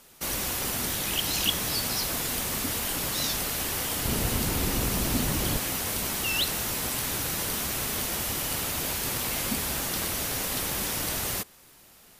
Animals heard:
Eastern Violet-backed Sunbird, Red-backed Scrub-Robin